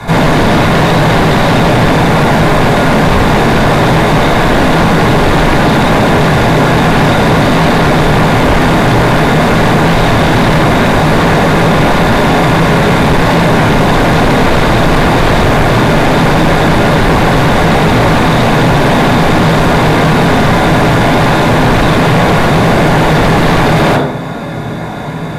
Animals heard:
Mountain Chickadee